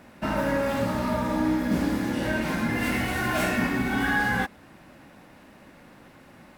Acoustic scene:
cafe